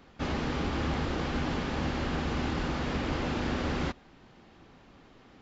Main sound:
valve